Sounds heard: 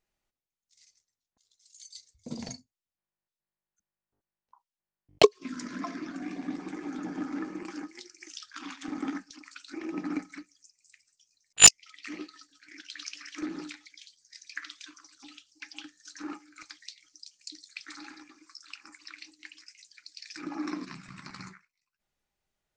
keychain, running water